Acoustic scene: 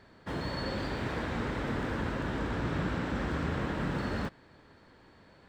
street